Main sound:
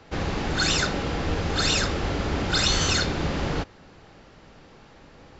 slide rail